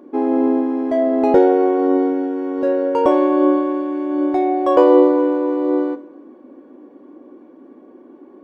5 - jamiroquai fait du rock 2
Second version of my chiptune jamiroquai pathetic tribute (don't know if it's really a tribute, but I was thinking of their first album when I made that little shabby loop). All melodies are made with Synth1 vst.